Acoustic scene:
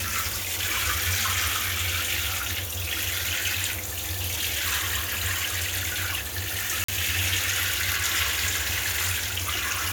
restroom